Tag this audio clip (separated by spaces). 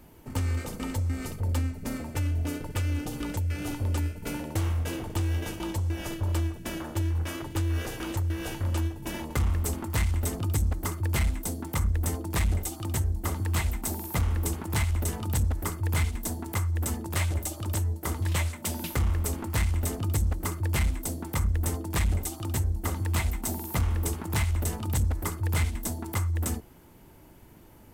drum bass synth techno electronic tekno beat hard bassloop dance trance electro loop